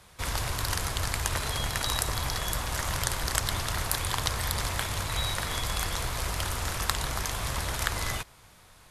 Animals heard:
Black-capped Chickadee, Wood Thrush